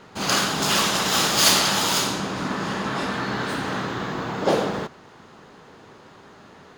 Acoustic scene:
restaurant